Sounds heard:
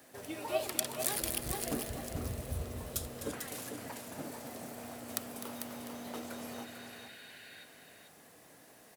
microwave oven, domestic sounds and home sounds